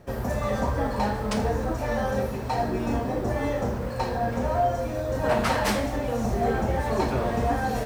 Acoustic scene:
cafe